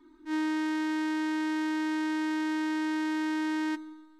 FM Strings Ds4
An analog-esque strings ensemble sound. This is the note D sharp of octave 4. (Created with AudioSauna, as always.)
strings, synth